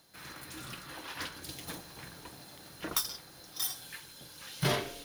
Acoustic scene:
kitchen